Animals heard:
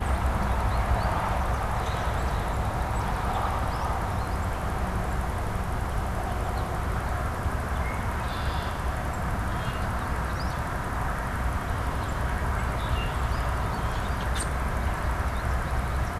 American Goldfinch, Common Grackle, Red-winged Blackbird